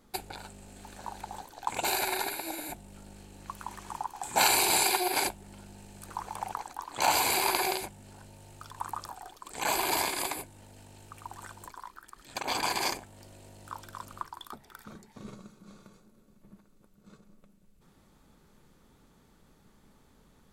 ekspres potwor monster
That's how my coffee express sounds like while cleaning. Something like lord Vader, don't you think?
ZOOM h5
coffee-express, puff, scary-breath